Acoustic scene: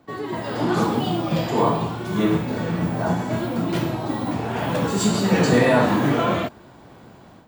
crowded indoor